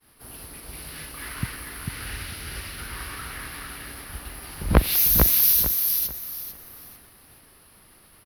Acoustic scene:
restroom